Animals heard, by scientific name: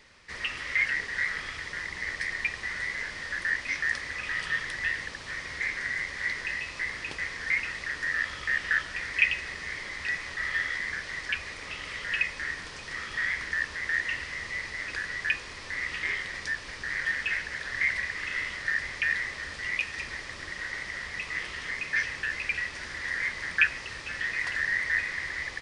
Boana bischoffi, Scinax perereca, Sphaenorhynchus surdus